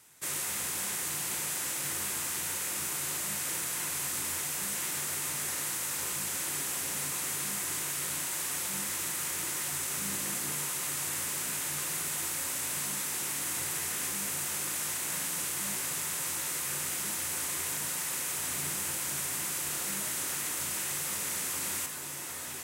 Water running down the bath tub (hard)
Water running down the bath tub, hard intensity...
bath, bathroom, bathtub, field, field-recording, hard, intensity, pouring, recording, stereo, tub, water